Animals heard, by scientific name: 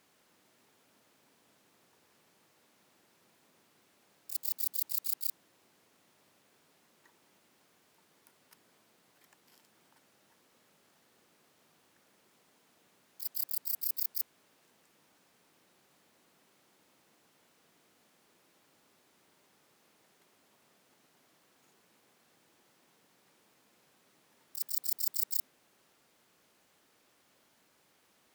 Modestana ebneri